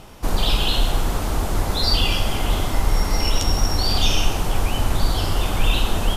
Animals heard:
Black-throated Green Warbler, Red-eyed Vireo